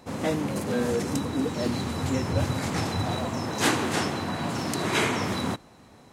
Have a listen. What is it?
20100402.Gent.Street.01
tramway passing by, footsteps, traffic noise, and a bird singing. Near the end, male voice talks about the place in Spanish with strong Dutch accent. Some wind noise. Recorded near Sint Baafskathedraal, Gent (Belgium) using Olympus LS10 internal mics
ambiance, belgium, field-recording, tramway